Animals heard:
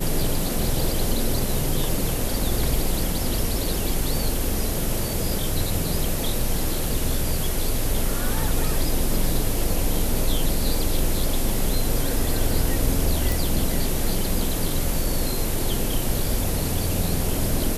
Eurasian Skylark